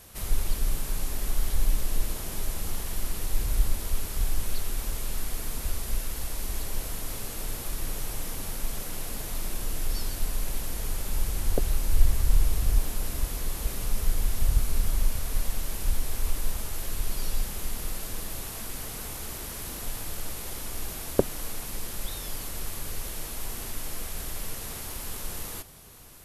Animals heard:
Hawaii Amakihi